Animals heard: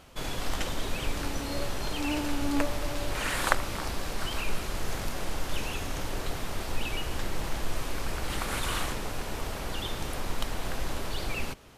Red-eyed Vireo